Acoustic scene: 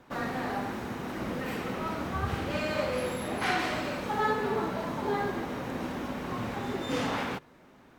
subway station